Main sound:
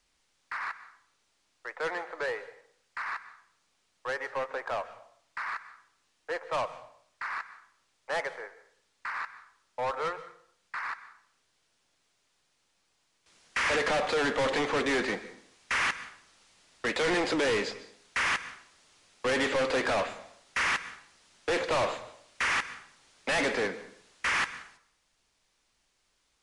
helicopter